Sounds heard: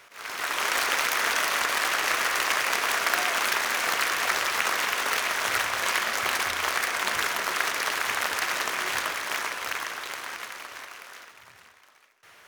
applause, human group actions